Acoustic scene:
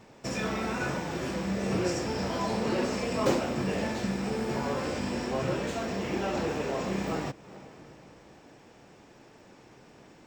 cafe